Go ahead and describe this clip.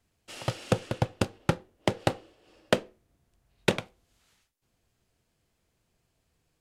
Balloon-Inflate-07-Strain
Balloon inflating while straining it. Recorded with Zoom H4
balloon, inflate, strain